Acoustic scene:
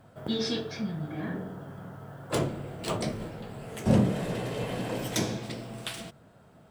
elevator